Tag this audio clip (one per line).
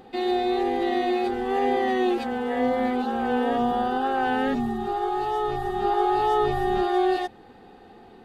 creepy
Halloween
Horror
Monster
Original
Radio
scary
Scream
Spooky
Zombie